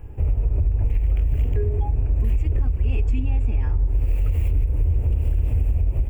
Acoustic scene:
car